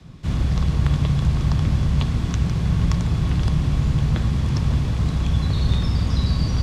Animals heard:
Golden-crowned Kinglet, Winter Wren